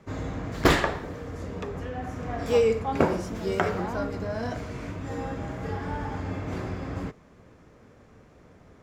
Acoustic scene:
restaurant